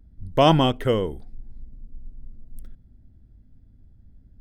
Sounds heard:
male speech and man speaking, speech, human voice